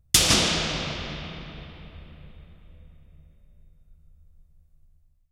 Concrete Tunnel 04
Impulse response of a long underground concrete tunnel. There are 7 impulses of this space in the pack.
IR, Reverb, Response, Impulse, Tunnel